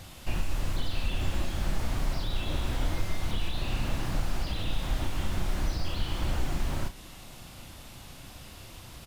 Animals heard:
Blackburnian Warbler, Hermit Thrush, Red-eyed Vireo